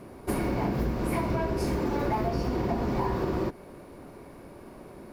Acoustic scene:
subway